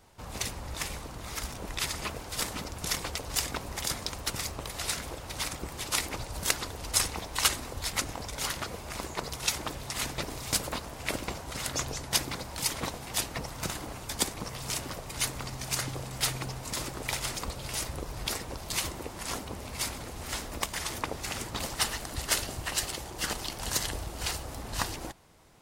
Footsteps, Light Mud, A
Raw audio of footsteps in some semi-watery mud, not nearly as squidgy or moist as the 'Footsteps, Muddy', but still partially squidgy.
An example of how you might credit is by putting this in the description/credits:
foot, footstep, footsteps, light, mud, muddy, squidgy, step, steps